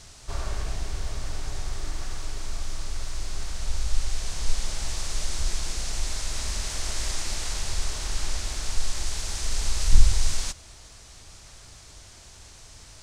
The sound of two Eurocopter EC 155 B1 helicopters, flying by very close to each other, just a few hundred meters away, from where my recorder was placed. The Doppler effect is quite easy to hear in this recording. You can also hear the wind blowing in the trees.
Recorded with a TSM PR1 portable digital recorder, with external stereo microphones. Edited in Audacity 1.3.5-beta on ubuntu 8.04.2 linux.
ec, trees, wind, helicopter, backgroundnoise, flying, fly-over, eurocopter, 155, air, windy, b1